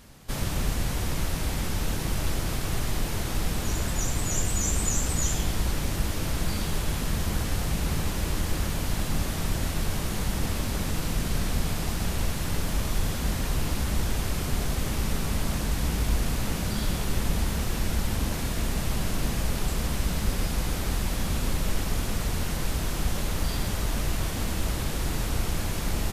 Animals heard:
Black-and-white Warbler, Blue-headed Vireo, Yellow-bellied Flycatcher